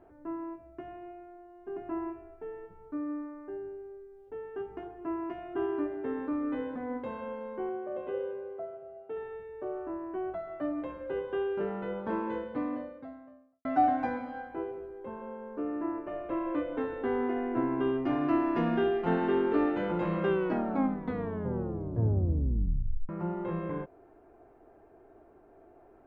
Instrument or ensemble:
solo piano